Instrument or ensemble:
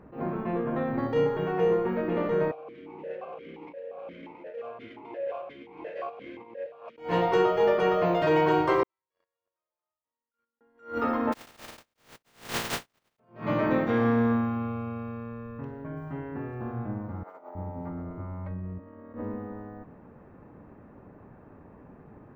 solo piano